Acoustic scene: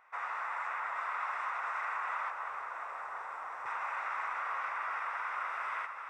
street